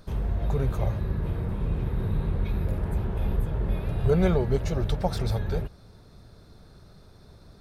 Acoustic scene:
car